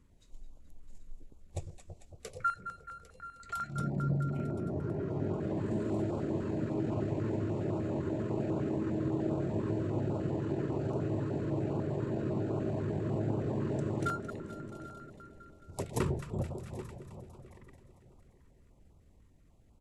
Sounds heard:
footsteps, microwave